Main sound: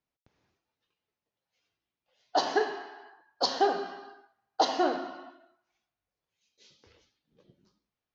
cough